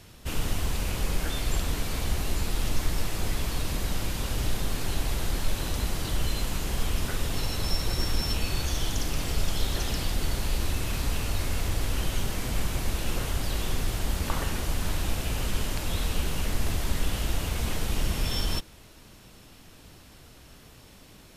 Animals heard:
Black-throated Green Warbler, Chimney Swift, Red-eyed Vireo, Rose-breasted Grosbeak, Winter Wren